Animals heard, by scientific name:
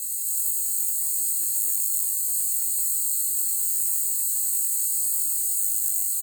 Poecilimon macedonicus